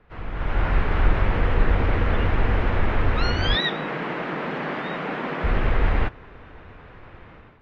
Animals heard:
Hawaii Amakihi